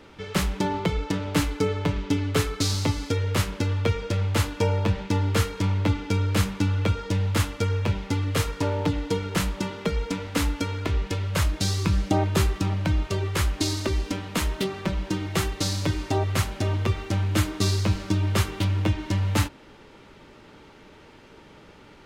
"sheltered " electronic loop.
Synths;Ableton live,Massive,Silenth1-
bass, beat, club, dance, drum, electronic, house, kick, loop, original, pad, sounds, soundtrack, synth, techno, track, trance